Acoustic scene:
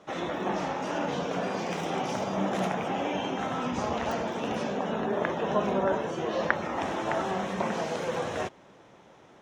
crowded indoor